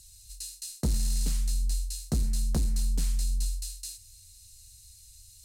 Beat aka "Face"
A simple beat-loop aka "Face".